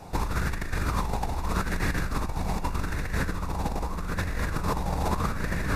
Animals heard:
Hermit Thrush, Red Crossbill